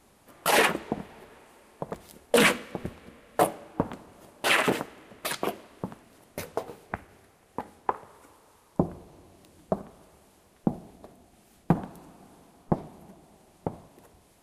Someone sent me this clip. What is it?
steps in the church
floor, heels, church, steps, wood, reverb